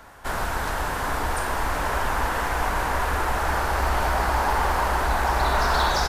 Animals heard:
Ovenbird